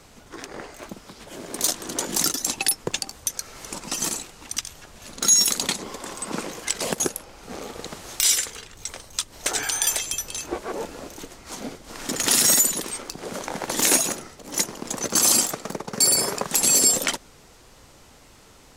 tools rummaging through tools ext metal debris